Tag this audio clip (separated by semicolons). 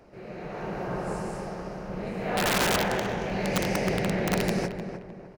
16; bit